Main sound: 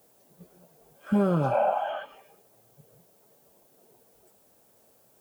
sigh